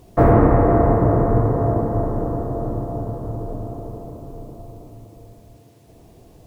Ambience, Machine Factory, A
An artificially created ambience of some sort of industrial mechanized factory. The sound was constructed using a combination of sounds from my "Samsung MultiXPress Printer" pack with reverb added in Audacity.
An example of how you might credit is by putting this in the description/credits:
The sound was recorded using a "H1 Zoom recorder" and edited on 26th September 2016.
ambiance, machines, factory, printers, printer, ambience, machinery, machine, industrial